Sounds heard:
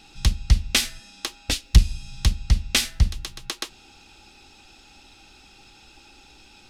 drum kit, percussion, musical instrument, music